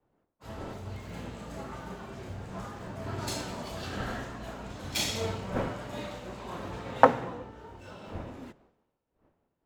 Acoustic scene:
cafe